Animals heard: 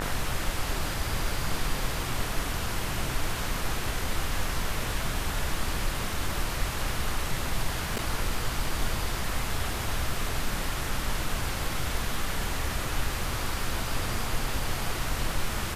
Dark-eyed Junco